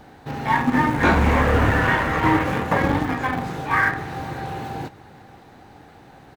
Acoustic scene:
elevator